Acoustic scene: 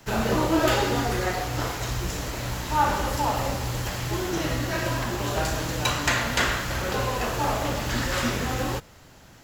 restaurant